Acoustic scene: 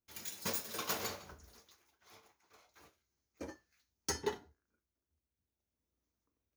kitchen